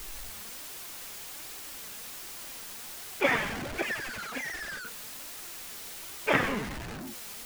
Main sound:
cough